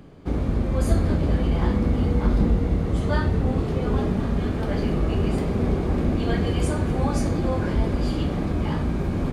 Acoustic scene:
subway